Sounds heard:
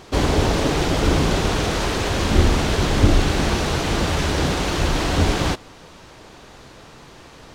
thunder, rain, water, thunderstorm